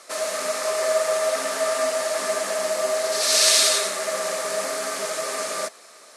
Ambient Foley - Garage Like
Ambient foley, recorded myself playing the piano on an old 80s cassette recorder... stretched it and ran it through a convolution reverb.
This is the result, almost sounds like the intro to a Burial track.
Would work great in ambient music.
ambient, burial, foley, garage, pad